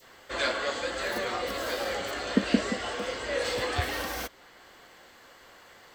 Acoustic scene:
cafe